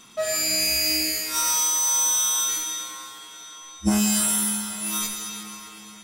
ambienta-soundtrack heishere-nooil
a digital scape from the "Ambienta" soundtrack, chapter 3
ambience, ambient, annoying, atmosphere, cinematic, contemporary, digital, disturbance, effect, experiment, extreme, feedback, film, fx, heavy, movie, scoring, scream, sound-effect, soundesign, suffer, sweep, synth, synthesizer, theatre